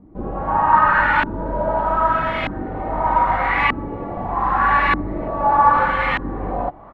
Yangoon street at night
Recording on the street at night in Yangoon, with insect sounds, cars and megaphone chants
Night, Street, Yangoon